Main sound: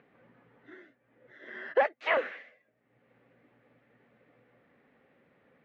sneeze